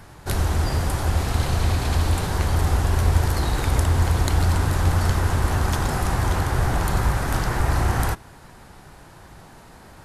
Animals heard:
unidentified bird